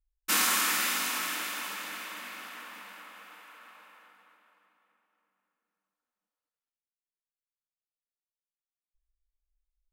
DR Cymbal 07